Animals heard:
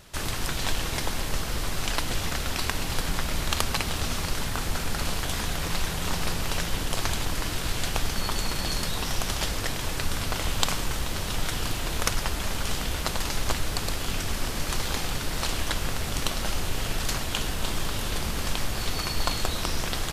Black-throated Green Warbler